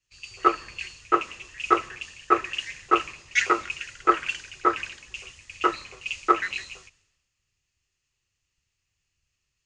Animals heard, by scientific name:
Boana bischoffi, Boana faber, Boana leptolineata, Elachistocleis bicolor, Sphaenorhynchus surdus